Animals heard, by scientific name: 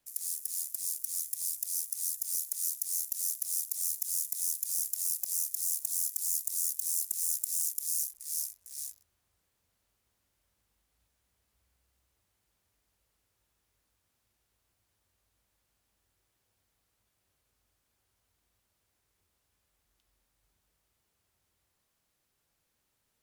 Chorthippus mollis